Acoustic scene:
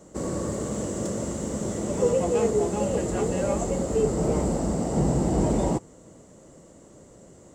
subway